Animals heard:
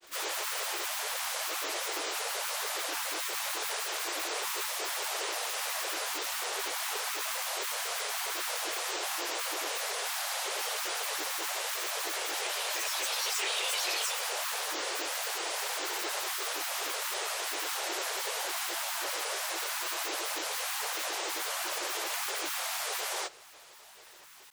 Ovenbird